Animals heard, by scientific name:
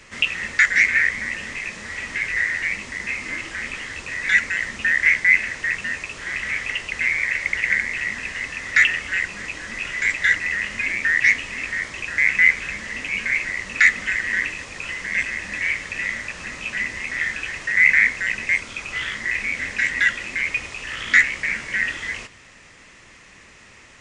Boana bischoffi, Leptodactylus latrans, Scinax perereca, Sphaenorhynchus surdus